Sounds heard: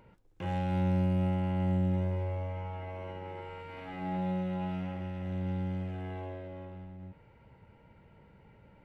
bowed string instrument, musical instrument, music